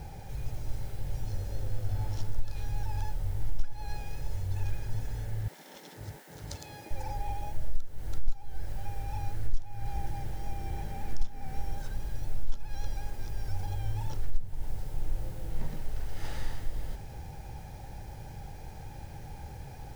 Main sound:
mosquito